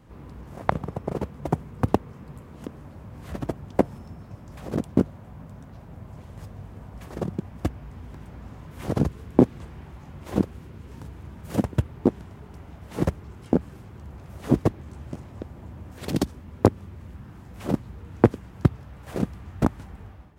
Snow footsteps recorded on Tascam DR60d and Rode NTG-3.